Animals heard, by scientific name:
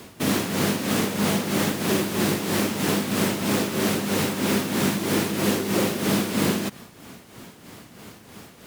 Chorthippus biguttulus